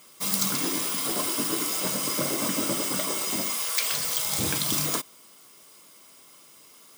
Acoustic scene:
restroom